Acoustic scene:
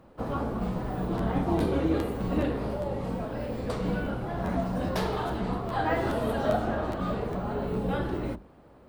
crowded indoor